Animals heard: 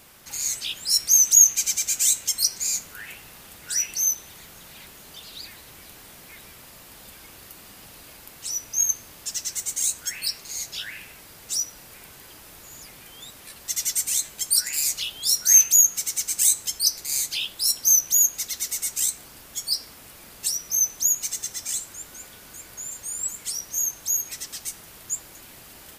African Gray Flycatcher